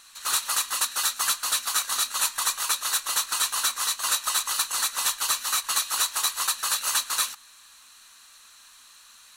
Krakebs127bpm
6 takes recorded in MS stereo with AKG 414 and Octava Omni of me playing Krakebs, overdubbed, panned and mixed in Protools.
gnawa, Krakebs, MSstereo, overdubs, Qarqebs